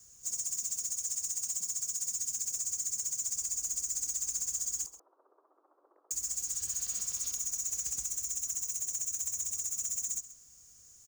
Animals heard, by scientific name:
Tettigonia viridissima